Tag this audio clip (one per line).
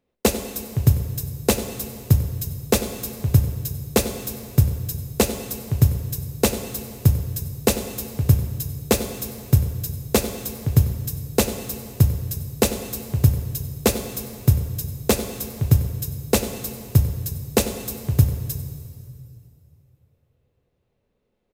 beat
drum
hip
hop
loop
sample